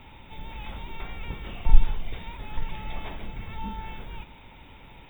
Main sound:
mosquito